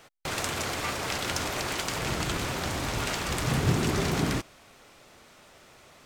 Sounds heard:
thunder, rain, water, thunderstorm